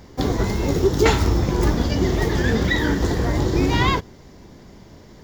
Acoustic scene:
residential area